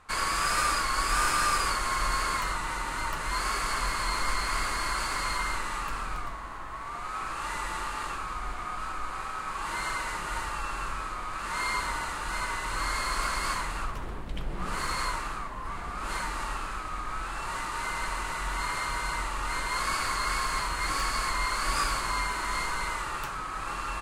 A door is trying to keep itself closed with a strong wind (very fast thanks to the mountain). You can notice the cracks: it's old, more than 30 years old.
I left a wall clock running by mistake, but I think it can't be noticed. If you do and don't want it, I have another recording with it stopped (same name, number 2)
Recorded with a Zoom H4n.
Credit is optional: don't worry about it :) completely free sound.
scary, bad